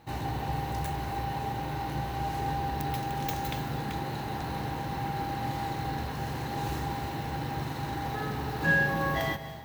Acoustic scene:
elevator